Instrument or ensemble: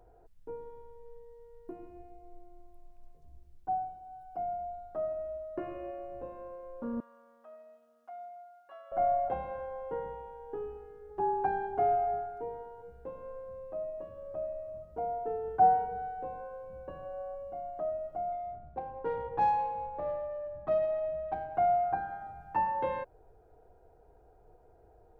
solo piano